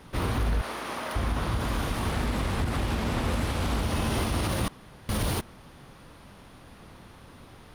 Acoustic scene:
street